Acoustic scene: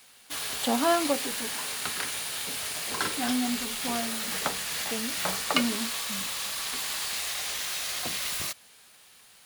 kitchen